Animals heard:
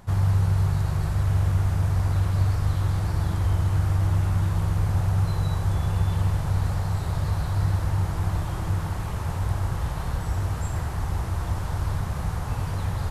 Black-capped Chickadee